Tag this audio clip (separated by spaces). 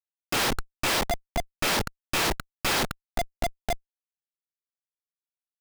80s casio drumloop loop pt1 retro samba